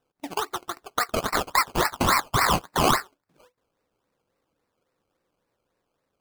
DJ Carl West giving us his best monkey impersonation. Captured with a Lawson L251 through Millennia Media Origin preamp.